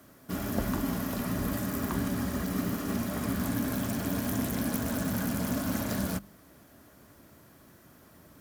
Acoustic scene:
kitchen